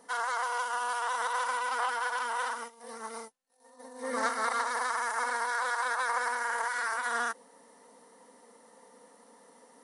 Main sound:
insect buzz